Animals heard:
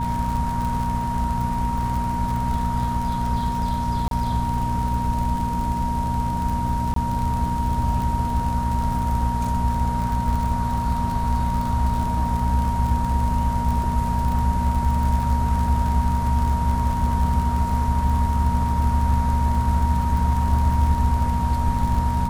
Ovenbird